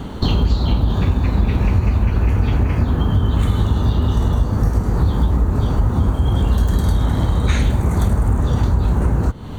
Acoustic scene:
park